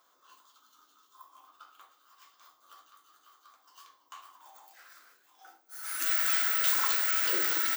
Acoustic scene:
restroom